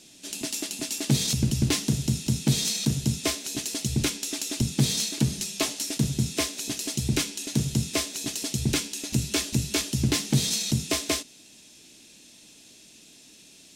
rushed mirror.L
amen loop with a lot of crashes just made it quick for a bassline as an example for someone....
amen, b, brother, chopped, cut, d, drum, drum-and-bass, drums, jungle, twisted, winstons